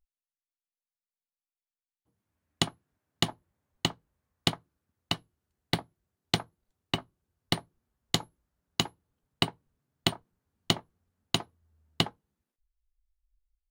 Hammer, metal
Bashing on metal with hammer continuously. Made in a small workshop. The sound was recorded in 2019 on Edirol R-44 with Rode NTG-2. Adobe Audition was used for postproduction.